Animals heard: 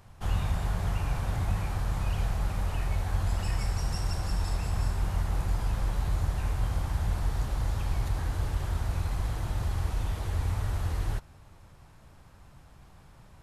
American Robin, Hairy Woodpecker